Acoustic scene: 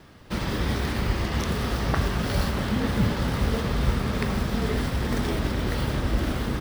residential area